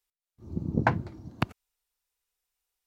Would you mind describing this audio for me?
sound effect 1
knocking, low, sound-effect